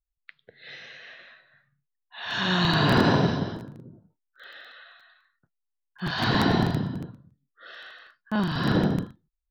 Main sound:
sigh